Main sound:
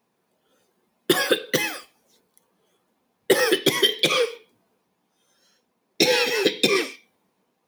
cough